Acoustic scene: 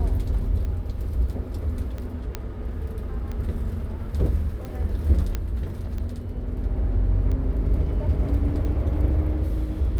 bus